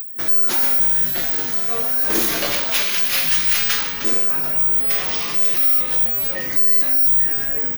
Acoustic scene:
cafe